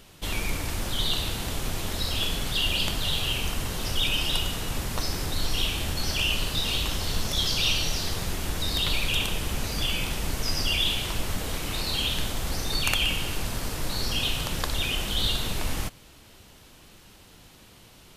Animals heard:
Ovenbird, Red-eyed Vireo